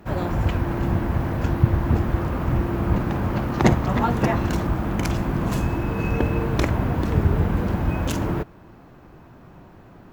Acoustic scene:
residential area